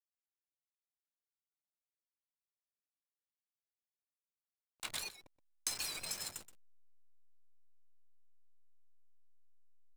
Emptying empty clip from an M1 Garand
British, clip, ejecting, Emtpy, Garand, gun, M1, M1-Garand, rifle, weapon, WWII